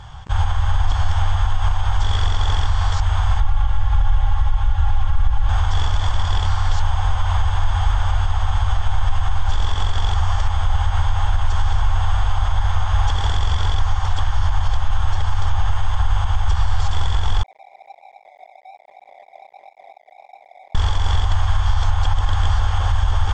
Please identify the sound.
HDD Random RW 3
HDD Random read and write